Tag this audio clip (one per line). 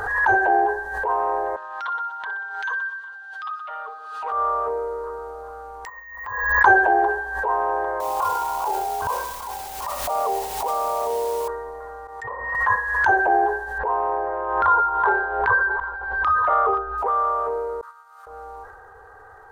bpm
chill
pack
music
relax
out
ambient
loop
beats
beat
hiphop
75
lofi
samples
melody
lo-fi
sample
loops